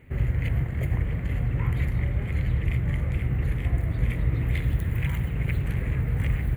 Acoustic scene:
park